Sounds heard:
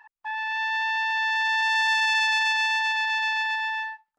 trumpet, brass instrument, musical instrument, music